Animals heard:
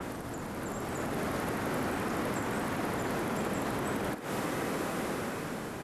Tufted Titmouse